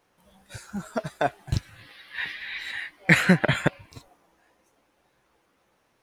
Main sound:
laughter